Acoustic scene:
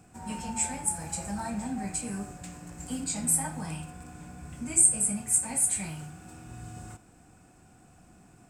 subway